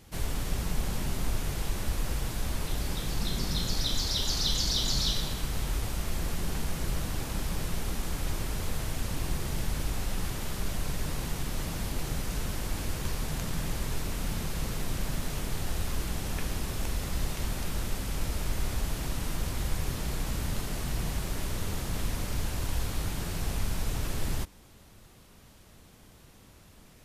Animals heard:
Ovenbird